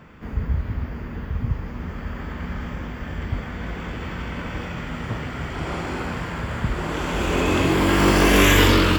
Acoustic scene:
street